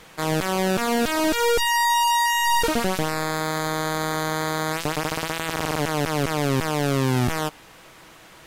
A sample recording from a freshly built Atari Punk Console.